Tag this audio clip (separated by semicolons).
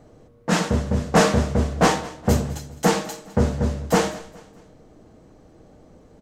bad-recording; drums; rythm